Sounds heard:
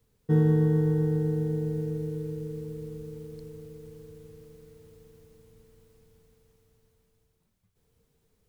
acoustic guitar, strum, guitar, plucked string instrument, musical instrument, music